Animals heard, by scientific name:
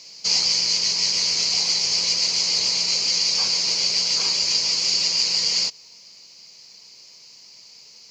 Cicada orni